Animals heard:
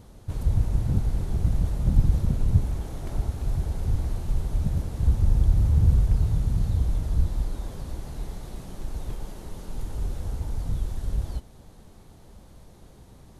Red-winged Blackbird